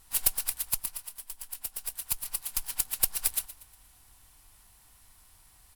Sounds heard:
rattle (instrument), percussion, musical instrument, music